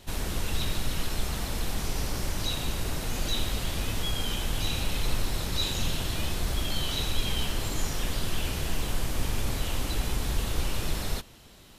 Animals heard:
Black-capped Chickadee, Blue Jay, Dark-eyed Junco, Red-eyed Vireo